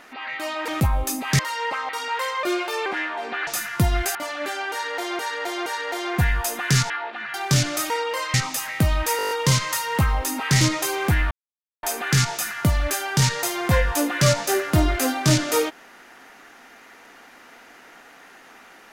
Guitar with beat 4 was made on groovepad.
It would be awesome if you could tell me if you use this sound for anything (you don't have to of course). :D